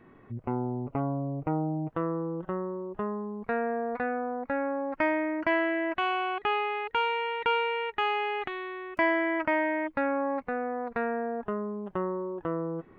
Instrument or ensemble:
electric guitar